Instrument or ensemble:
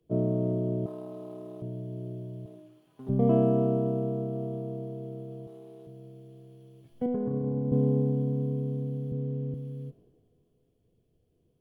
electric guitar